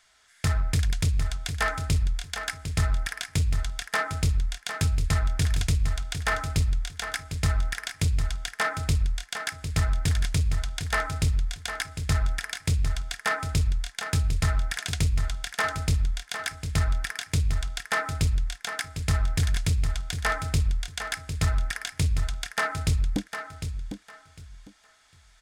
Jump da joint drumloop
A hiphop loop with a lot of swing in it.
drums, groove, hiphop, oriental, rnb